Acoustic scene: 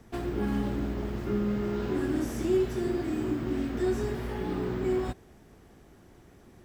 cafe